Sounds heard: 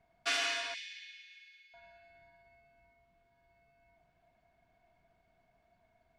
hi-hat, cymbal, percussion, musical instrument, music